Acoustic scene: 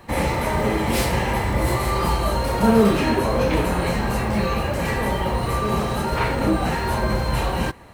cafe